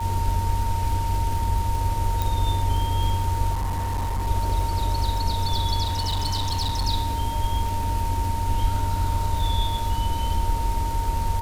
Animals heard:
Black-capped Chickadee, Ovenbird, Red-eyed Vireo, Wild Turkey